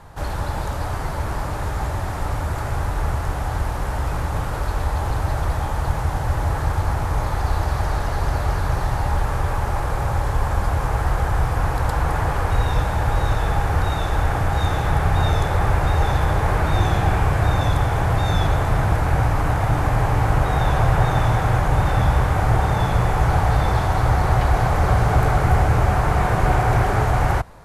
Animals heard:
Blue Jay